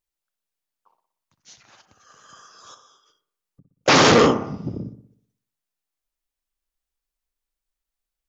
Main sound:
cough